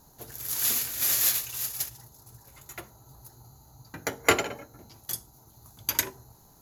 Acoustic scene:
kitchen